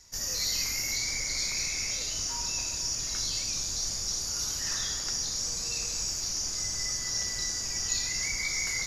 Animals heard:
Hauxwell's Thrush, Plumbeous Antbird, Rufous-fronted Antthrush